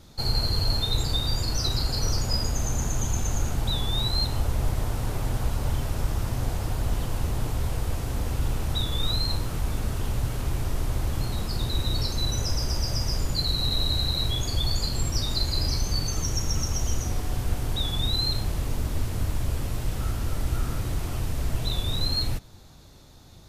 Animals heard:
American Crow, Eastern Wood pewee, Winter Wren